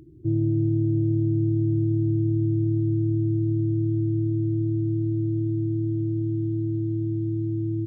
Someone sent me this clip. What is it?
Dist Chr A&D strs up
A (5th) string open, and the D (4th) string open. Up strum. Palm muted.
chords, distorted, distorted-guitar, distortion, guitar, guitar-chords, rhythm, rhythm-guitar